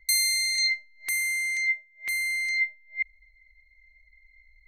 Generate a pluck sound with a 96 MIDI pitch. Add an echo and then a wahwah effect at the last part of each echoes.
echo, pluck, wahwah